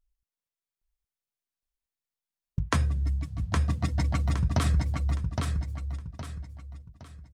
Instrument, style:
drum kit, funk